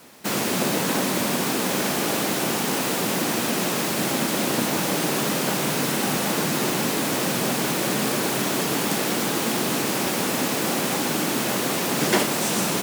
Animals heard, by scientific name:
Chorthippus mollis